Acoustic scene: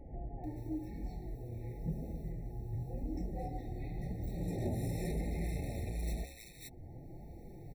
elevator